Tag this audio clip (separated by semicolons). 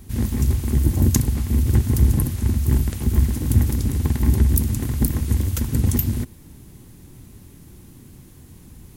atmospheric; door; fire; wood